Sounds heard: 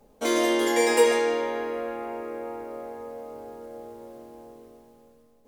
harp, musical instrument, music